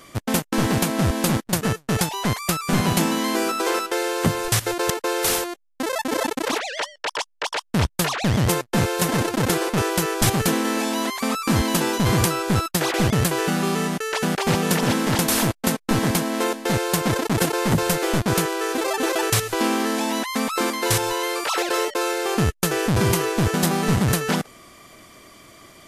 Super Power Fighter is an electronica genre music soundtrack included in the same name music single. Music inspiration came from my childhood days played video games such as; nintendo, segar games with my siblings. We would fight king or queen in each battle of the game. I believed each player wish to possess super power in order to win each battle and be rewarded fir their efforts.
bedroom, composedmusic, eastcore, easylistening, electric, electro, electronic, electronica, enthusiastic, excited, exciting, experimental, hardcore, home-recording, inspirational, instrumental, instrumentals, kid-friendly, motivation, motivational, original, recording, soundtrack, soundtracks, studio